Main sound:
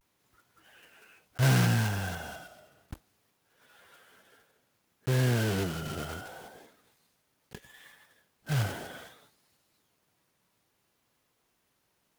sigh